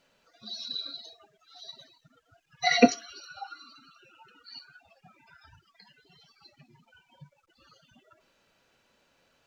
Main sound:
sniff